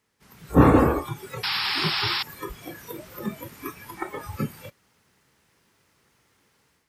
july 1st 2009 at 03.20, moderate distant thunderstorm with heavy rain (part 1)
Recorded at 03:20 hours on wednesday july 1st 2009 in Crosby, north of Liverpool, united kingdom. This recording is of the first part of a thunderstorm that was quite distant, but quite loud. When it began the thunder claps were few and far between. But by the time it went away it had developed into a moderate thunderstorm with more frequent Thunder. This recording begins after the rain starts and the storm is at it's closest. There are some very loud thunderclaps and the lightning sferics is heard on a mistuned radio as a short crackling sound as the lightning flashes.Then the rain calms and the storm recedes.Recorded with the Olympus DS50 digital recorder and a Panasonic Binaural Headset Microphone placed on the outside windowsill of my bedroom window. edited with Wavepad sound editor and equalized in goldwave.
binaural, crosby, drip, lightning, night, rain, sferics, summer, thunder, thunderstorm, weather